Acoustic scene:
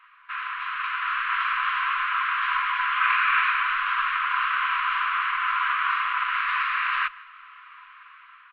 subway station